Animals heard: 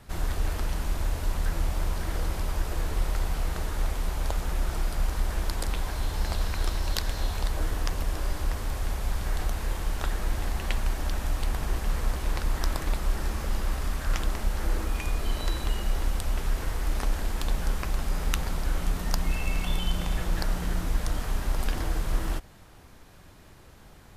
Hermit Thrush, Ovenbird